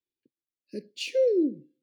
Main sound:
sneeze